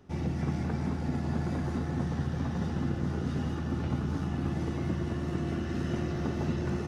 Excavator Right To Left Long
A stereo field-recording of a steel tracked 6 ton excavator traveling from right to left across grassland. Rode NT-4 > Fel battery pre-amp > Zoom H2 line-in.
clank, clunk, diesel, digger, excavator, field-recording, machine, machinery, stereo, tracks, xy